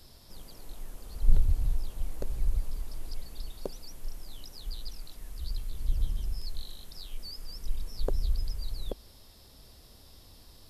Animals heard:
Eurasian Skylark